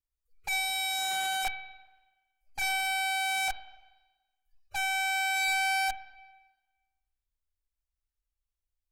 This was a home recording made with a rechargeable safety signal air horn. When the air supply in the canister is depleted, it is replenished by means of a small hand held pump.
siren, horn